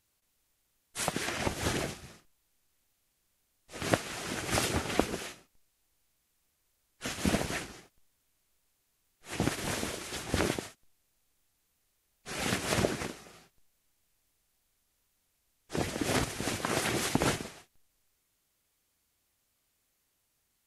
Jacket Handling
acrylic, cloth, clothes, clothing, cotton, dressing, foley, handle, jacket, movement, Nylon, rustle